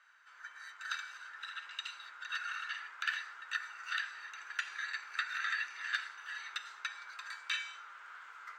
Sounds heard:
cutlery dishes, microwave